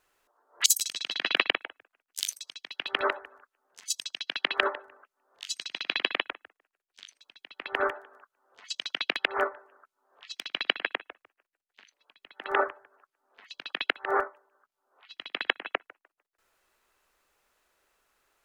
One in a series of somewhat similar sounds created by playing some sounds into a few strange delays and other devices.
ambient, delay, echo, filter, glitch, rhythmic, sound-design, synth